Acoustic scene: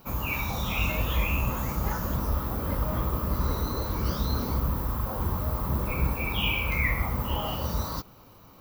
park